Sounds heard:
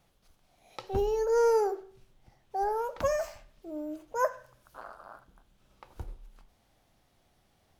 speech, human voice